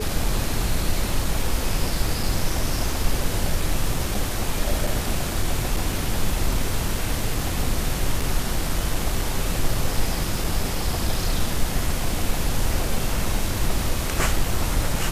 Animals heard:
Black-throated Blue Warbler, Pine Warbler